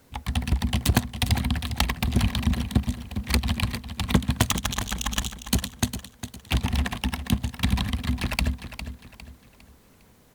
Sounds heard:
computer keyboard, typing, domestic sounds and home sounds